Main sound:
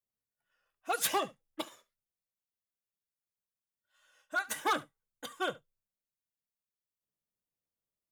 sneeze